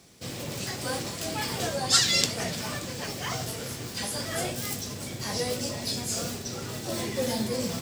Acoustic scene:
crowded indoor